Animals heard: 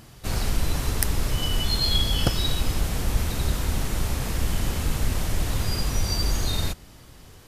Hermit Thrush